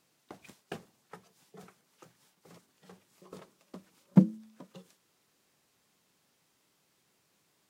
someone climbing a wood ladder up to a loft